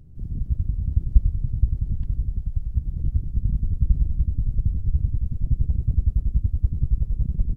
helicopter fx2
some fans I got with the h4n
sounds, fx, fan, helicopter